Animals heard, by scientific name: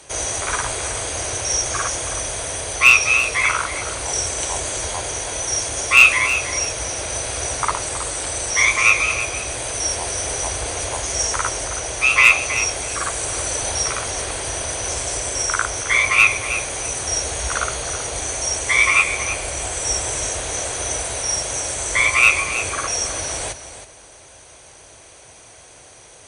Boana albomarginata, Phyllomedusa distincta